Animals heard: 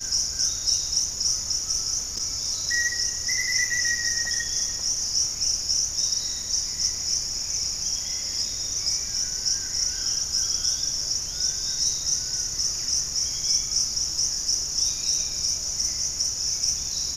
Black-faced Antthrush, Collared Trogon, Fasciated Antshrike, Hauxwell's Thrush, Piratic Flycatcher, Pygmy Antwren, Undulated Tinamou, Yellow-margined Flycatcher, unidentified bird